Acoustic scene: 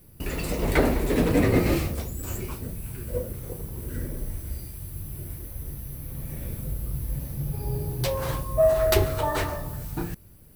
elevator